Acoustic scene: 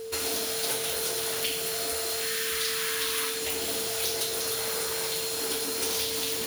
restroom